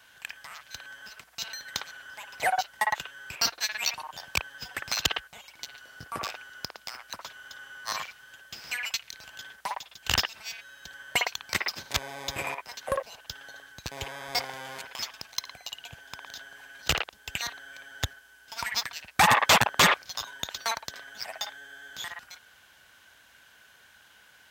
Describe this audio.
Freya a speak and math. Some hardware processing.